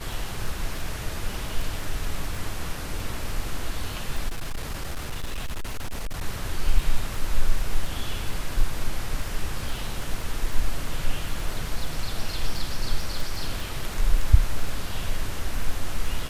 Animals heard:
Ovenbird, Red-eyed Vireo